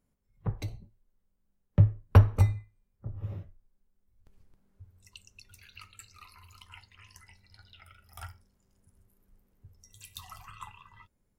Glasses being put on a table, followed by two drinks being poured. Recorded in my house on an AT2020.
liquid, drink, cocktail